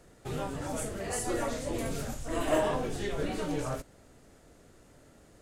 Cafe ambiance. Recorded at Cafe Boursault in Paris with an M-Audio Audiotrack